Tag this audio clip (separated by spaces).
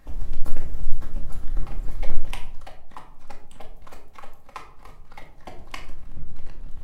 carriage clop field-recording gallop hooves horse horses